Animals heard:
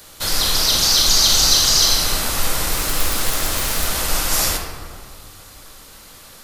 Ovenbird